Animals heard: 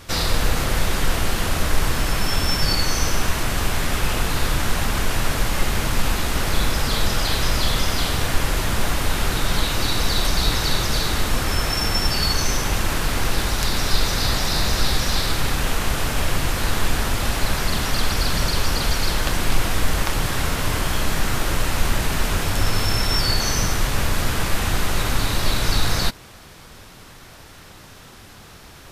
Black-throated Green Warbler, Ovenbird